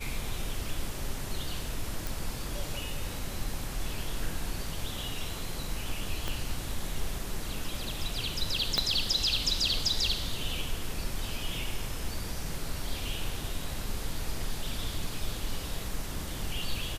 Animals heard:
Eastern Wood pewee, Ovenbird, Red-eyed Vireo